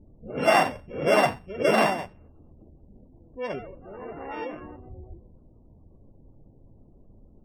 Sound is recorded during a wedding party
A, cheers, crowd, field-recording, four, Hurray, people, round, Sweden, times, wedding